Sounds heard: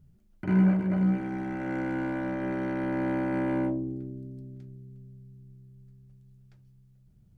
bowed string instrument, musical instrument, music